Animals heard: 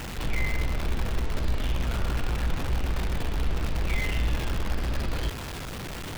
Pine Warbler, Red-eyed Vireo, Veery